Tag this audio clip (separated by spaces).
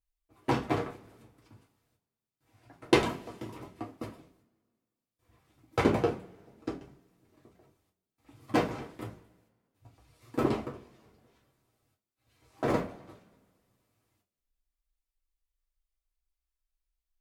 cardboard debris drop